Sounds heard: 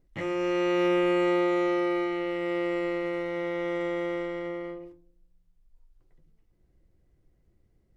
bowed string instrument, musical instrument, music